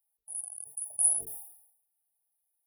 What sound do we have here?
A ripping cloth or fabric
Original recording: "Cloth Rip" by Paw Sound, cc-0